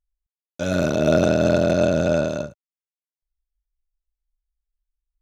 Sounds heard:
burping and eructation